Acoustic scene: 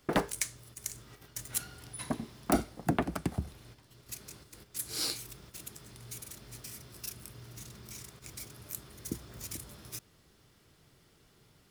kitchen